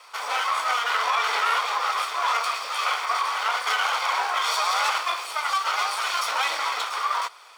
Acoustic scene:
restaurant